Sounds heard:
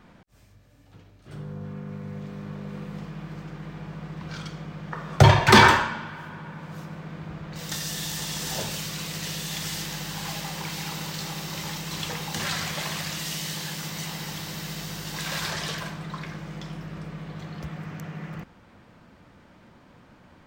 cutlery dishes, microwave, running water